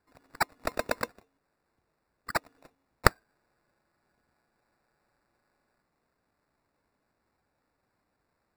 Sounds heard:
mechanisms